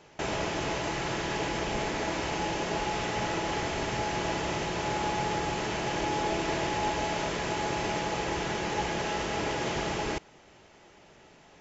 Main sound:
fan